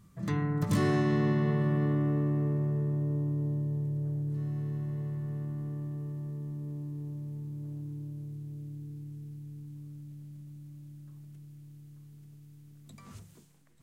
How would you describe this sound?
A slow, fingerpicked chord progression on a 6-string guitar. I recorded this using my Zoom H4N recorder and some external, stereo microphones.
The microphones were the Samson C0-2 and I had them mounted on two separate
microphone stands: 1 was pointed at my left hand on the fret board to hopefully get the finger-squeaks, and the other microphone was pointed right above the sound-hole about 3 inches above the opening.
All I ask is that you use my real name, Kevin Boucher, in the credits.
ENjoy
acoustic, calm, mellow, peaceful, serene